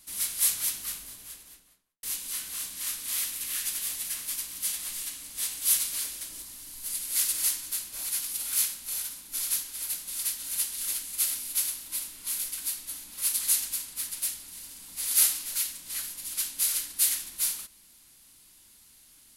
PressureCooker Variations
Pressure cooker with hot air and pressure release variations. Recorded with Zoom H4nsp.
air, cooker, hot, pressure, pressure-cooker, steam, variations